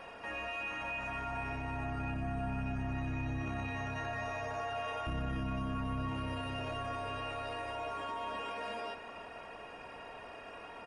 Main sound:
singing